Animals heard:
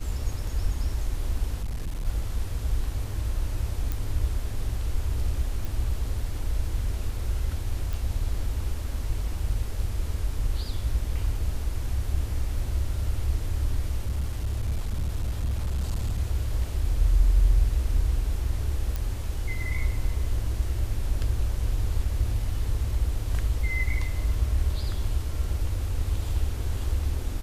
Alder Flycatcher, Black-and-white Warbler, Blue Jay